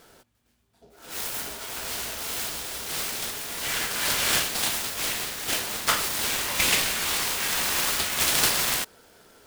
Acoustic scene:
restroom